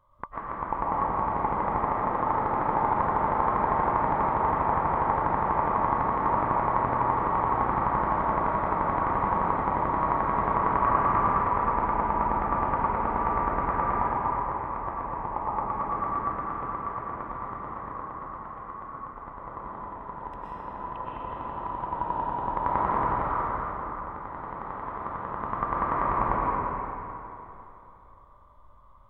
Underwater contact-mic recording of bubbles coming out of my son's toy fishing pole in the bathtub